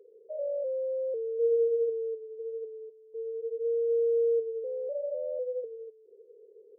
atlas3q-1osc-16bit
Sonification of collision display data from the CERN Large Hadron Collider. Sonification done by loading an image from the ATLAS live display and processing with a Max/MSP/Jitter patch. This is the oscillator bank channel of a three-channel rendering.
atlas, collider, data, experiment, hadron, large, lhc, oscillator, physics, proton, sonification